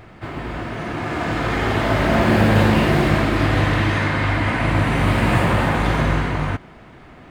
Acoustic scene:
street